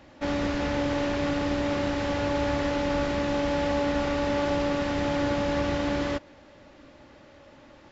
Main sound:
fan